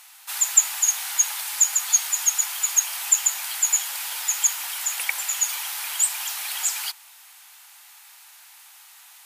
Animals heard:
Mouse-colored Penduline-Tit